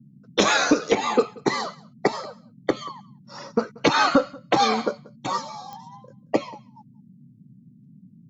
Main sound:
cough